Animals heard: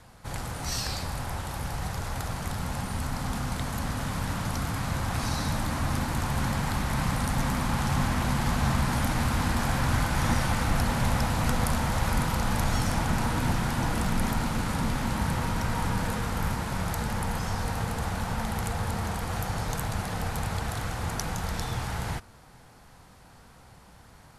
Gray Catbird